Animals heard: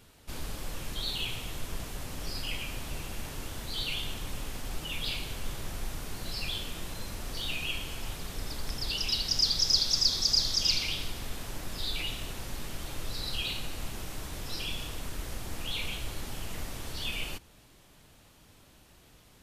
Eastern Wood pewee, Ovenbird, Red-eyed Vireo